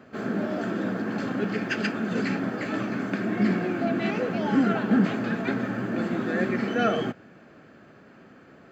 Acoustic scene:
residential area